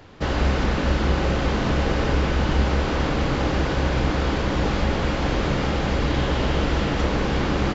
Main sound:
fan